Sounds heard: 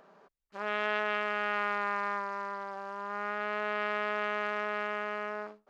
trumpet, brass instrument, musical instrument, music